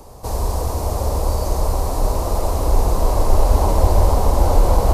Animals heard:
Pacific-slope Flycatcher